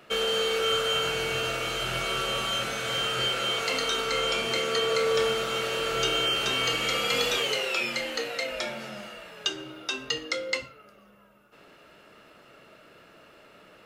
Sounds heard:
phone ringing, vacuum cleaner